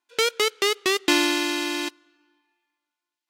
Dead 8bit
Dead/dying sound. Modulated synth playing chromatic digital dying sound.
dying, retro, arcade, lo-fi, 8-bit, Dead, chiptune